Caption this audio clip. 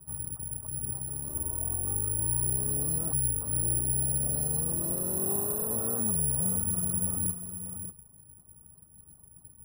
field recording of yamaha motorbike with sanken cs3e mic. Can't remember the model but was very powerful.